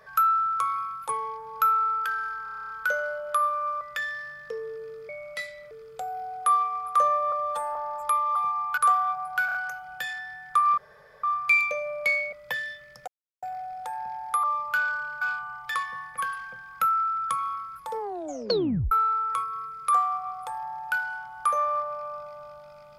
Ben Shewmaker - Music Box
Recording of a music box I own.
music, mechanical